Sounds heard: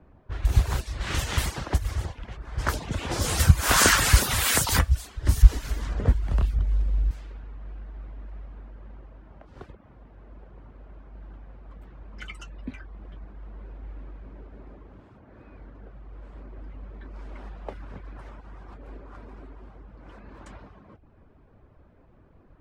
footsteps